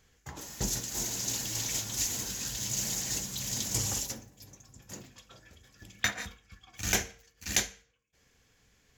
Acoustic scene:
kitchen